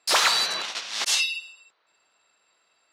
blizzard FX anime 80s cheesy 2
80s, anime, blizzard, cartoon, cartoonish, cheesy, fantasy, fx, processed, scifi